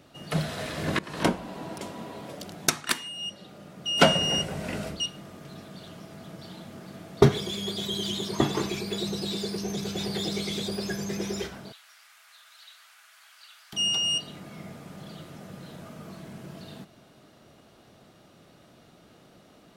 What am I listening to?
(Trying to)operate/operating a very tricky-to-use vending machine. What I had to do was keep pressing this button until I could get what I wanted.
annoying, beep, button, machine, motor, press, squeaky, vending, vending-machine